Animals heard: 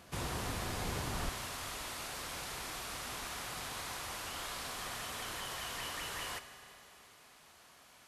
Northern Cardinal